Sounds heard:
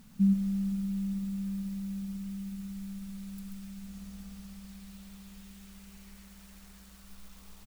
piano, keyboard (musical), musical instrument, music